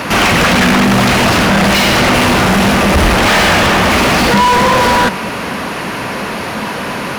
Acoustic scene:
restaurant